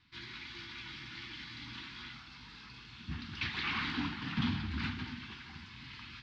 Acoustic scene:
kitchen